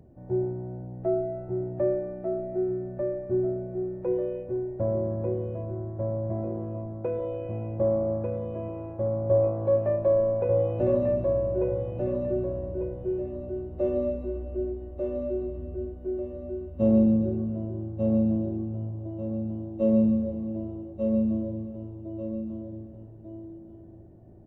Emotional Spiritual Soundtrack - Respect
drama, cinematic, uplifting, movie, best, atmosphere, beautiful, epic, zimmer, sleep, sypmhonic, emotional, score, misterbates, nature, music, respect, film, classic, strings, relaxing, free, ambient, hybrid, ambience, soundtrack, suspense, orchestral, timpani